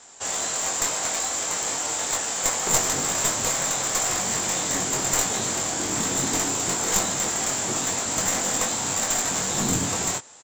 SE ATMO window rain drops distant city
recording made from the window
mic: AKG Perception 150